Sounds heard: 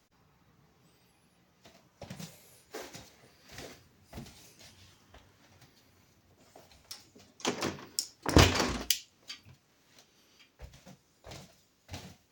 footsteps, window open close